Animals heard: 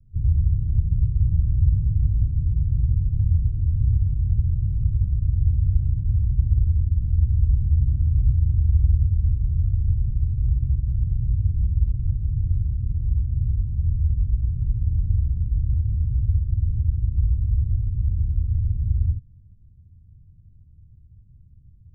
Red-bellied Woodpecker, Red-eyed Vireo